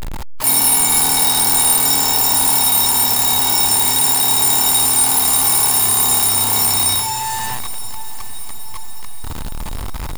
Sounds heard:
alarm